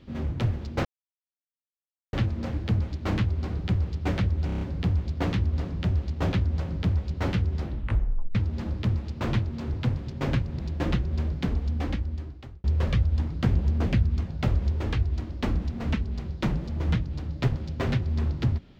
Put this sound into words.
Drum and Bass Techno .
Synths:Ableton live,Silenth1.
Closed, Loop, EDM, Electric-Dance-Music, Hi-Hats, Ride, Drum, Kick, originaltrack, Open, Clap, Bass, Snare, Stab, Techno, Synthesizer, House, Drums